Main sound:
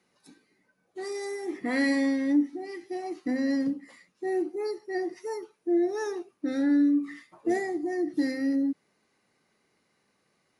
sigh